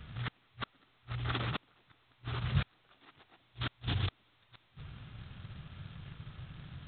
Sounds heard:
writing, domestic sounds and home sounds